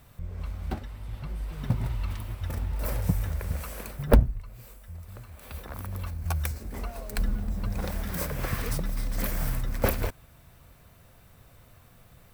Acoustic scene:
car